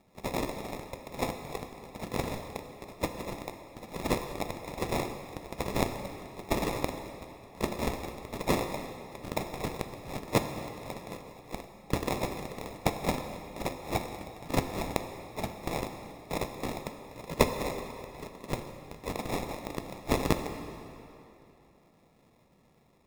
Footsteps Walking On Gravel Stones Slow Pace
Loose, Snow, Outdoors, Concrete, Gravel, Sneakers, Path, Trainers, slow-speed, Sand, Running, Clothing, Rock, Footsteps, Road, Stone, Pavement, Man, Asphalt, Beach, Shoes, Boots, slow-pace, Trousers, Fast, Stones